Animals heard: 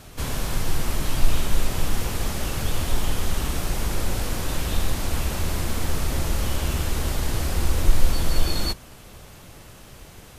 Black-throated Green Warbler, Red-eyed Vireo